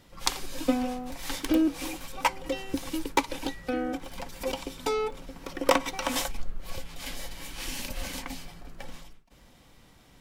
Shuffling with a ukulele
Shuffling/touching a ukulele
ukulele, fingers, nails, foley, shuffle, shuffling